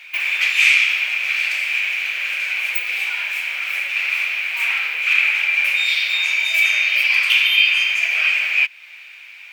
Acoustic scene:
subway station